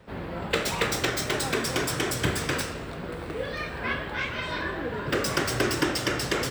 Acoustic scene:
residential area